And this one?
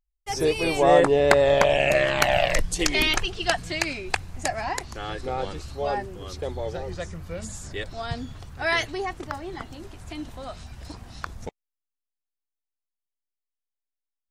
Recorded on an MP3 player using the voice recorder. Recorded at the Concord RSL Women's Bowling Club on a Sunday. Sound of people complementing bowler on their bowl.
ambient, australia, bowls, english, field, grass, lawn, recording, sport, talking, voice